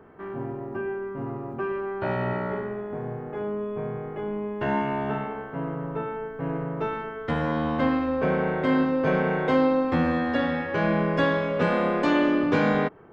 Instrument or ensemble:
solo piano